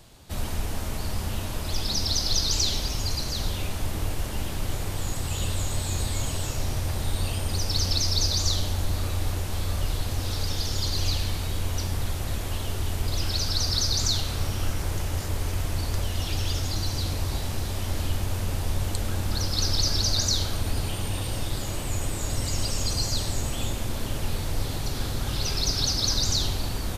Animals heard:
Black-and-white Warbler, Black-throated Blue Warbler, Chestnut-sided Warbler, Eastern Wood pewee, Golden-crowned Kinglet, Ovenbird, Red-eyed Vireo